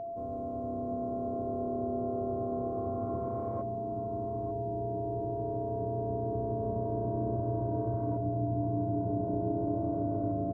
music of the otherside
I wanted to test out my new electric piano. so i did a little melody, added some effects in audacity and bam! i created a very strange and eerie melody.
use it for for videos, games, i don't care. Just credit is all i ask.